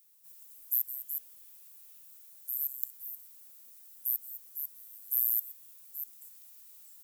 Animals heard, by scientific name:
Odontura aspericauda